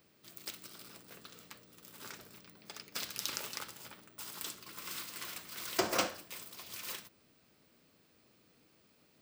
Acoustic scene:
kitchen